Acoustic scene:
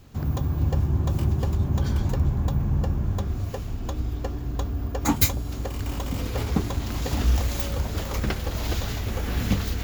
bus